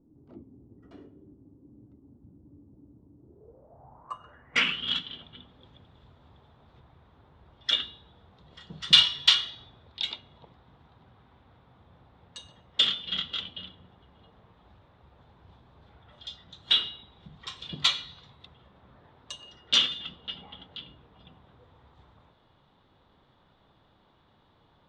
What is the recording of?
FOLEY Ext Gate Metal 001
This is a metal latch on a gate, which I'm opening, and it closes automatically with a spring. Nice latch sounds. Night exterior.
Recorded with: Sanken CS-1e, Fostex FR2Le
close, gate, hinge, latch, metal, open